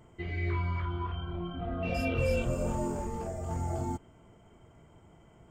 Dementia (part 2)
Part 2 of a dark ambient composition created using my Korg Triton.
ADPP, ambiance, ambient, atmosphere, atonal, background, creepy, dark, drama, electronic, experimental, haunted, horror, music, noise, scary, science-fiction, sci-fi, sinister, spooky, suspense, thriller, weird